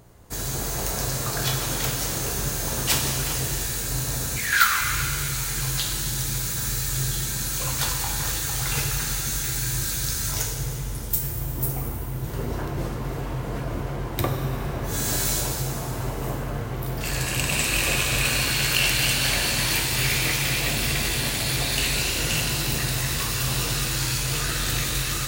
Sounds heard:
running water